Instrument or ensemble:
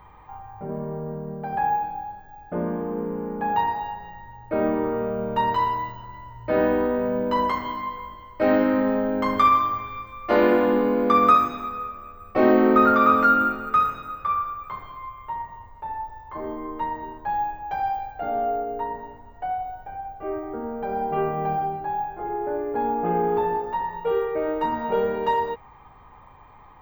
solo piano